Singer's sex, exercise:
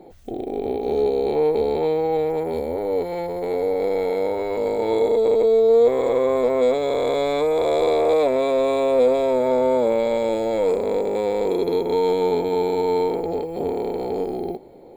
male, scales